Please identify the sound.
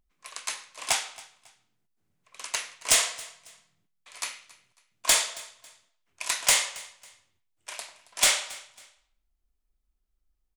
Shotgun Rifle Magazine Clip Movement
Auto, Automatic, Clip, Explosion, Gunshot, Magazine, Movement, Pistol, Rifle, Shotgun, army, gun, military, shoot, shot, war, warfare, weapon